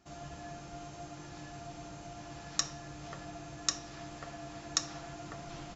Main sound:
valve